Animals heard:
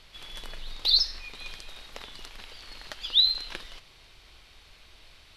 Iiwi